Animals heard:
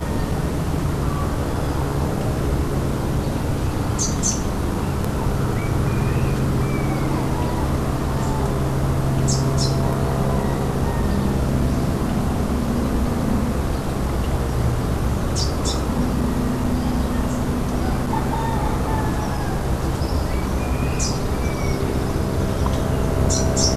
Rufous-capped Warbler